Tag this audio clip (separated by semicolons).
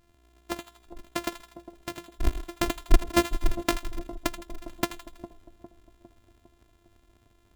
bathroom; plunger; toilet